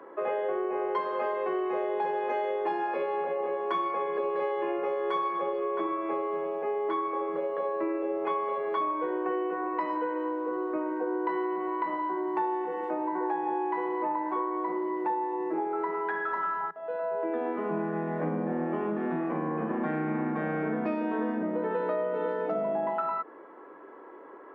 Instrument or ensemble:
solo piano